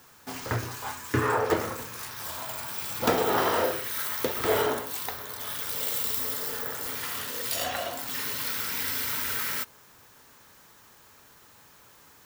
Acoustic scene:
restroom